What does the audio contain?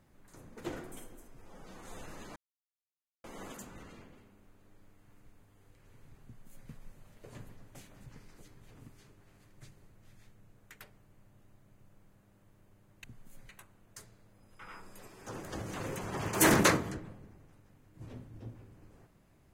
hotel jugoslavia lift belgrad sebia
converted it to l/r
lift, doors, close-up, uplift, elevator, closing, metallic, opening